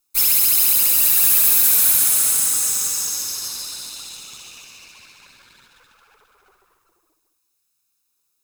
Noisy Neighbour 2
rising, sound-effect, sweeping, fx, sweeper, sweep, riser, effect